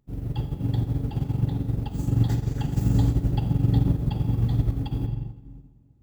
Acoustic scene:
car